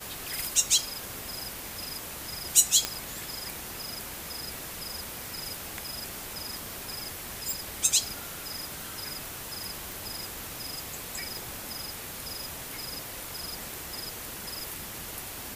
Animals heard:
Yellow-spotted Bush Sparrow